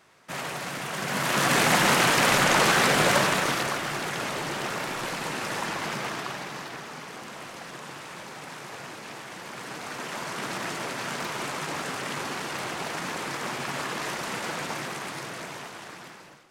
Water Stream-Flowing 03
A selection of nature sounds.